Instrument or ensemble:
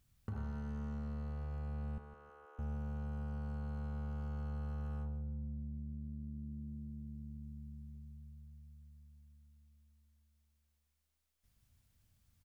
contrabass